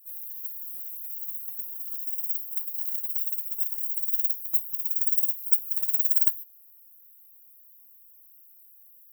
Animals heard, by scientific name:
Barbitistes fischeri